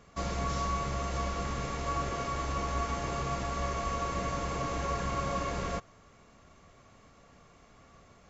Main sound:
fan